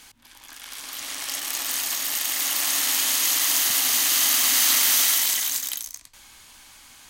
RAIN STICK B 007
This sample pack contains samples of two different rain sticks being played in the usual manner as well as a few short incidental samples. The rain stick is considered to have been invented in Peru or Chile as a talisman to encourage rainfall however its use as an instrument is now widespread on the African continent as well. These two rainsticks were recorded by taping a Josephson C42 microphone to each end of the instrument's body. At the same time a Josephson C617 omni was placed about a foot away to fill out the center image, the idea being to create a very wide and close stereo image which is still fully mono-compatible. All preamps were NPNG with no additional processing. All sources were recorded into Pro Tools via Frontier Design Group converters and final edits were performed in Cool Edit Pro. NB: In some of the quieter samples the gain has been raised and a faulty fluorescent light is audible in the background.
weather, rattle, ghana, chilean, ghanaian, stick, storm, shaker, instrument, chile, peruvian, percussion, rain, rainstick, peru